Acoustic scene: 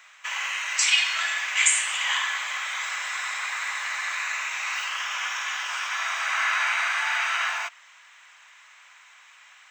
subway